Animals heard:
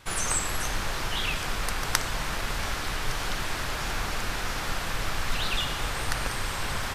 Blackburnian Warbler, Red-eyed Vireo, Unknown